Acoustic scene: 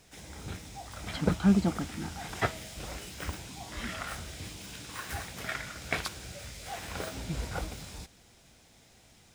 park